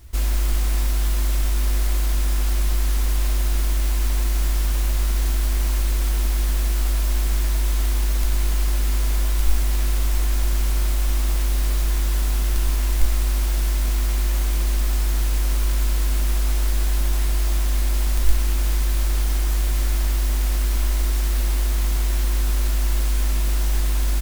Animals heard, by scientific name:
Phaneroptera falcata